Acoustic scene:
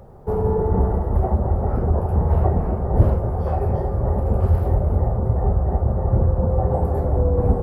bus